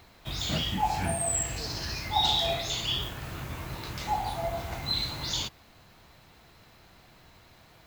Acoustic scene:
park